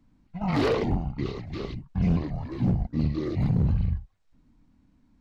I generated this sound for a scene of a short video in which a zombie attacks my friend. It's a loud burst of roars and snarls, altered using Audacity. I recorded myself doing my best zombie voice, then I lowered the pitch, boosted the bass, and added a phaser to make it more wet and added some feedback. I hope you find it useful!